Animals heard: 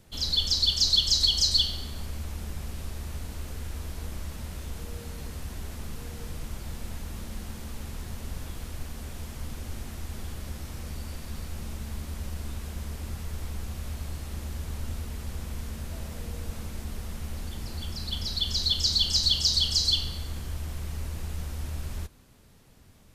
Black-throated Green Warbler, Mourning Dove, Ovenbird